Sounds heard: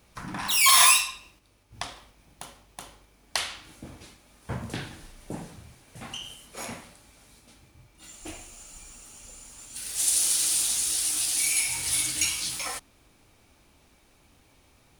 cutlery dishes, footsteps, running water, window open close